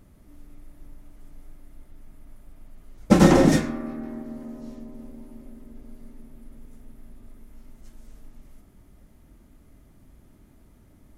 Guitar Drop
After hours of searching for the sound of a guitar hitting the ground, I resolved to just recording a quick piece. This is a small sized guitar hitting the ground a couple times on a carpeted floor (recorded in Logic Pro).
drop, guitar-drop